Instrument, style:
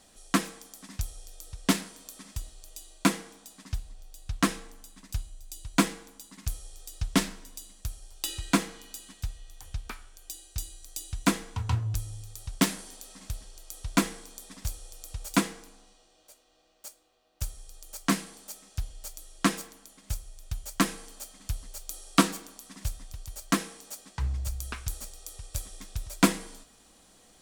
drum kit, rock